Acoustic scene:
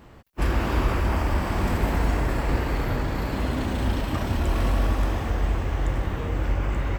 street